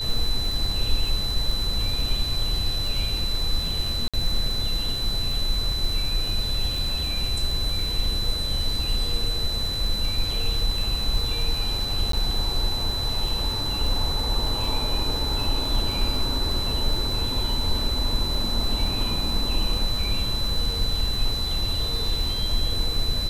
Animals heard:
American Robin, Black-capped Chickadee, Black-throated Green Warbler, Ovenbird, Red-eyed Vireo